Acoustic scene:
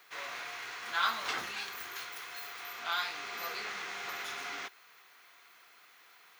subway